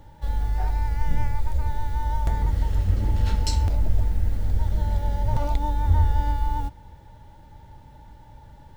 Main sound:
mosquito